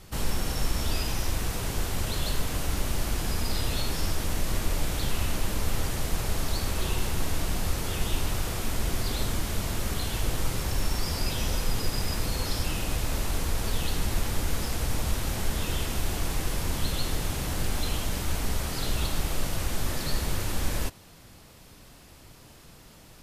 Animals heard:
Black-throated Green Warbler, Red-eyed Vireo